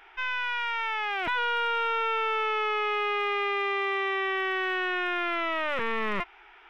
a singing synth line with some chaotic jumps, ends with A 220hz
made from 2 sine oscillator frequency modulating each other and some variable controls.
programmed in ChucK programming language.